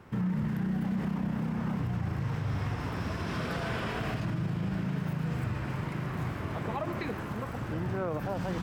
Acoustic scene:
street